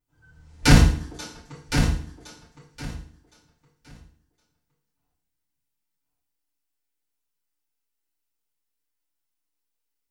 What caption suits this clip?
Front door slam
Closing the front door to my house.
close, door, slam